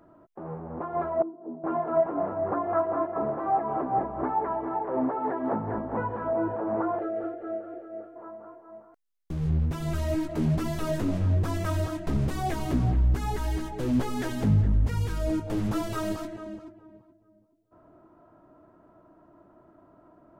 I just took one of Keygenerator's sounds and messed around with the effects.
The first one is the original.